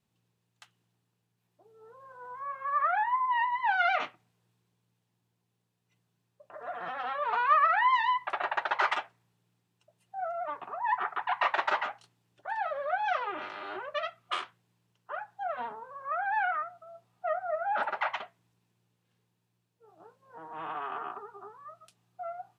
Dolphin Song 1
I accientally discovered this sound when I was erasing a whiteboard with my finger. I immediately hooked up my SM-57 and ran my finger over the whiteboard at various speeds for a couple minutes to get the sound we have here. I didn't add any reverb or other effects to the sound so people could do there own thing with it, so it's a little dry right now. But it'll dress up nicely I think.
ambient, dolphin, environment, r2-d2, r2d2, space, squeak, squeal, synth, texture, whale